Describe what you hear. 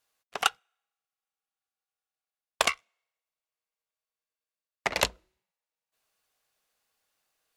phone pickup hangup
recorded with Sony PCM-D50, Tascam DAP1 DAT with AT835 stereo mic, or Zoom H2